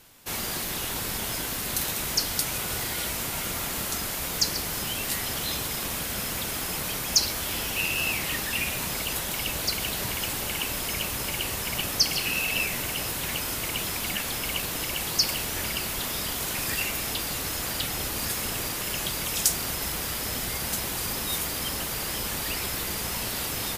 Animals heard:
Yellow-breasted Apalis